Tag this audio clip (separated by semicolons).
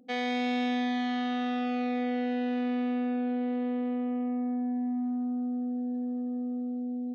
distorted; distorted-guitar; distortion; guitar; guitar-notes; single; single-notes; strings